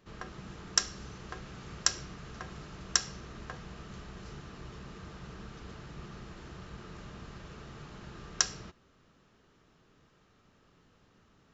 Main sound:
valve